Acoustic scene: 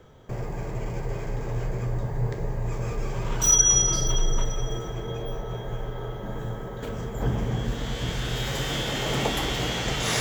elevator